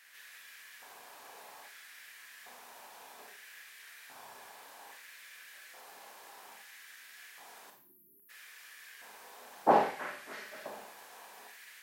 indoors dorm dormitory ambient room tone closed window distant noises neighbours
ambient, noises, tone